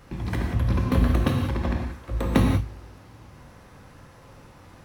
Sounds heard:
keyboard typing